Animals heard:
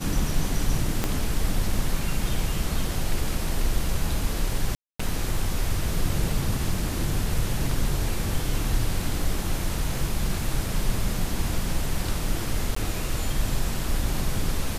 Golden-crowned Kinglet, Swainson's Thrush, Winter Wren